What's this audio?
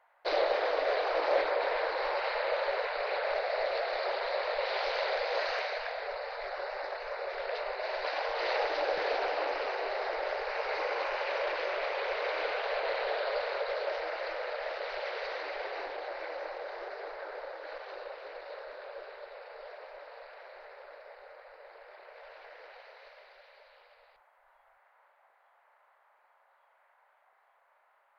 lofi beach
ocean, walking, waves, birds, florida, sand, nature, beach, water, seagulls